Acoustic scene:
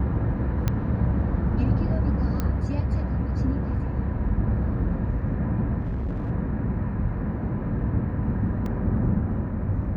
car